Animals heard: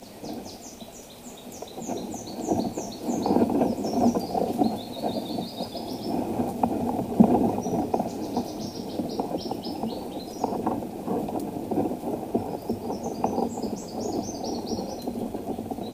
Brown Woodland-Warbler, Cinnamon-chested Bee-eater